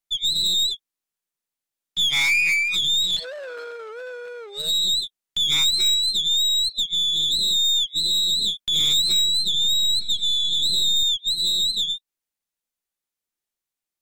Third Bird Synth 02
Alien birds warbling.
fauna, birdsong, tweeting, tweet, chirping, synth, synthetic, birds, model, throat, resonant, unnatural, bird, chirp, howl